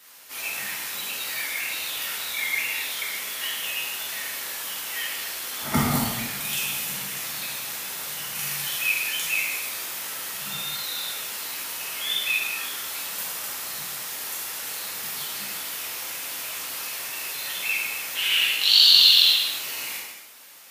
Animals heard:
Common Bulbul, Yellow-breasted Apalis